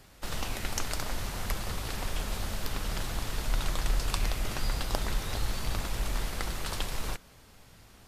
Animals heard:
Eastern Wood pewee, Veery